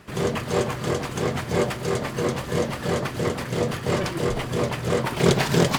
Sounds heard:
engine